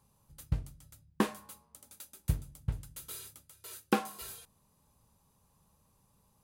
Acoustic drumloop recorded at 110bpm with the h4n handy recorder as overhead and a homemade kick mic.